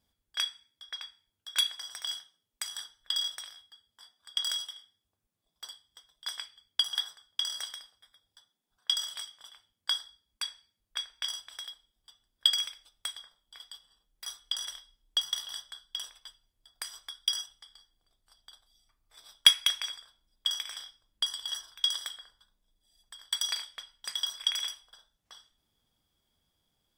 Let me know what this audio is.
Four beer bottles clinking together to emulate the sound of milk bottles clinking in a rack. Recorded for a production of Our Town.
Recorded using Audio Technica AT2020. Room noise removed with Audacity.